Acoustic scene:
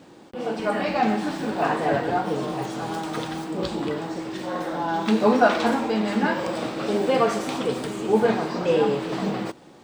crowded indoor